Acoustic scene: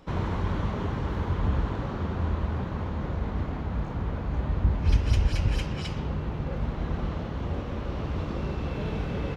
residential area